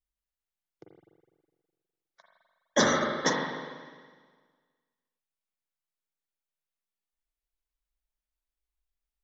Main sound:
cough